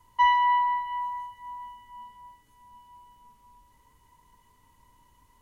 a multisample pack of piano strings played with a finger
multi, strings, fingered